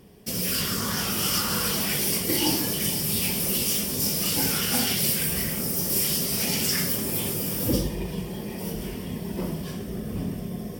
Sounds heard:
running water